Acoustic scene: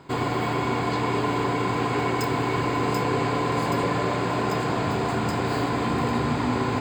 subway